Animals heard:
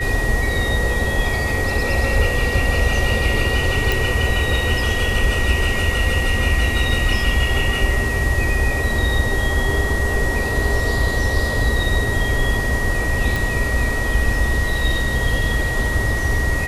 Black-capped Chickadee, Northern Flicker, unidentified bird